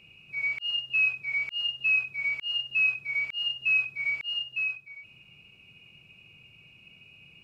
This sound was created from the recording of a voice (by whistling) under audacity. The sound was cut to have only the part has to repeat. The effect "height" was increased and the effect "repeat" was applied five times.